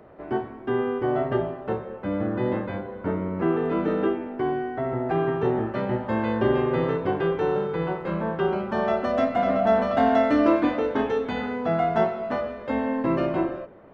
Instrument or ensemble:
solo piano